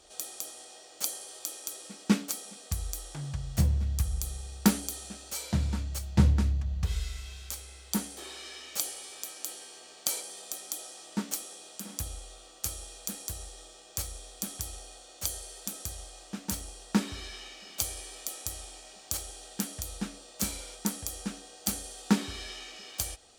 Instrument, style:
drum kit, jazz